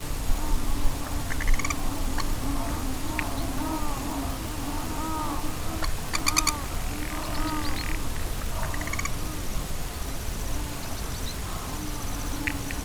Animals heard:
Egyptian Goose